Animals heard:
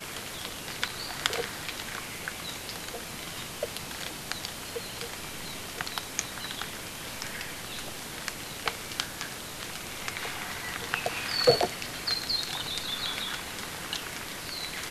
Apapane, Hawaii Creeper